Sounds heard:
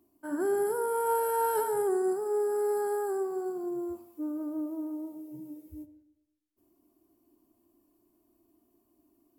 female singing, human voice, singing